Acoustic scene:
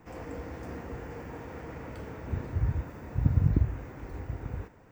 residential area